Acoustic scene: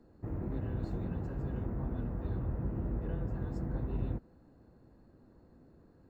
car